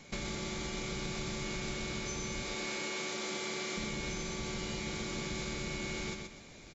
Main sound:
pump